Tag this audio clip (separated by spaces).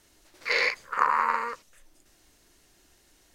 animal bray donkey farm